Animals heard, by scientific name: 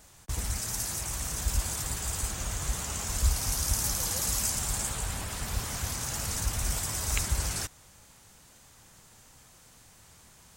Chorthippus biguttulus